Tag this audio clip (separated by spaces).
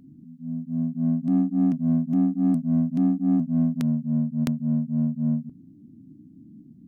noise waves